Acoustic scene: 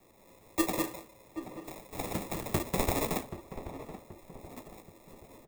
kitchen